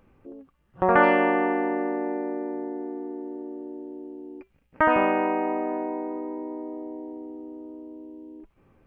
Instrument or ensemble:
electric guitar